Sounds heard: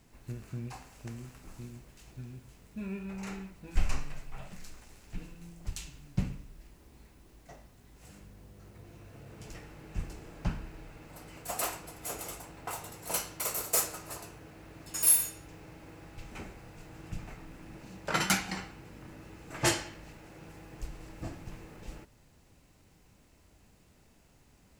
cutlery dishes, footsteps, microwave, window open close